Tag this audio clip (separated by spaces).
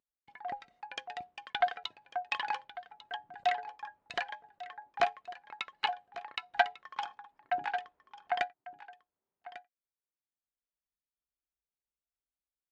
CZ Czech Pansk Panska